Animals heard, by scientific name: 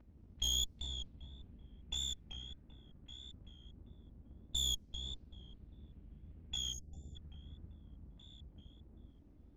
Oecanthus pellucens